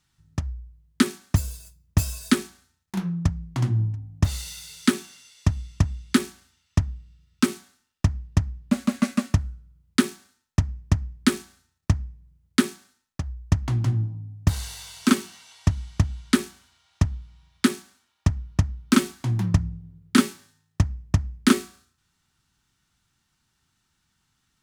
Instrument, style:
drum kit, rock